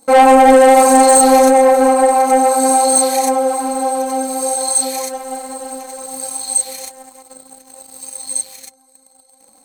A very dark and brooding multi-sampled synth pad. Evolving and spacey. Each file is named with the root note you should use in a sampler.
dark, granular, multi-sample, ambient, multisample, synth